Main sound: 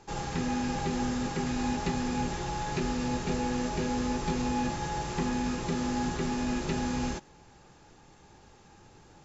slide rail